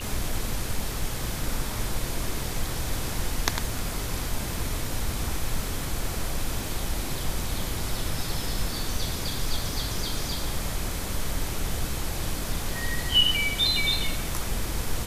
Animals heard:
Black-throated Green Warbler, Hermit Thrush, Ovenbird